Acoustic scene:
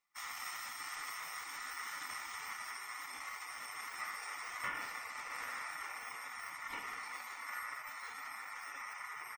elevator